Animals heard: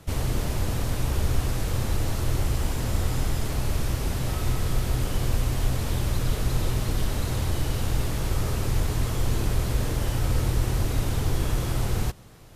Ovenbird